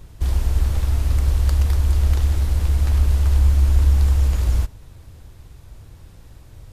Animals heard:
Black-and-white Warbler